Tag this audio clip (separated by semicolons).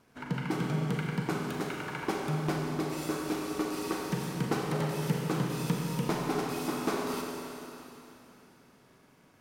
production; beats; drums; Washington; dc; gogo; drummer; beat; bucket; drum